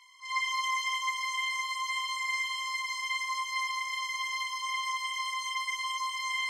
STRINGY-4791-2mx2PR D#6 SW
37 Samples Multisampled in minor 3rds, C-1 to C8, keyboard mapping in sample file, made with multiple Reason Subtractor and Thor soft synths, multiple takes layered, eq'd and mixed in Logic, looped in Keymap Pro 5 using Penrose algorithm. More complex and organic than cheesy 2 VCO synth strings.
Multisample, Bowed, Strings, Synth